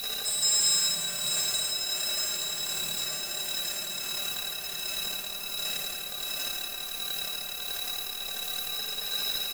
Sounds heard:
bell